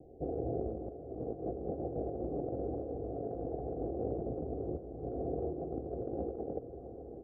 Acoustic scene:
restroom